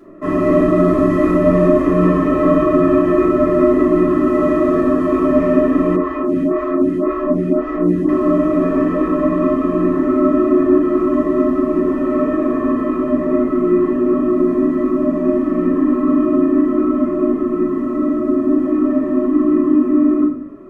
eerie sound
Eerie long evolving pad.
After all this transformations, it still has something "industrial" in it...
eerie, drone, industrial, long, evolving